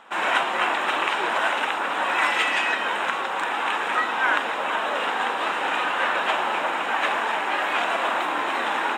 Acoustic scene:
park